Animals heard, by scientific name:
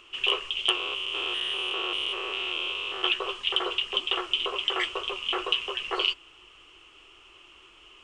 Boana faber, Dendropsophus minutus, Sphaenorhynchus surdus